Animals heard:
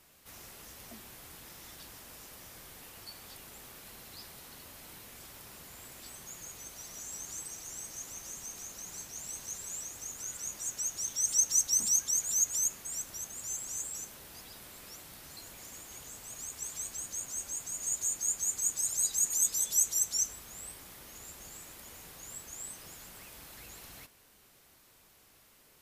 Red-cheeked Cordonbleu